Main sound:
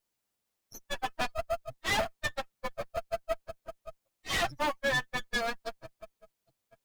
laughter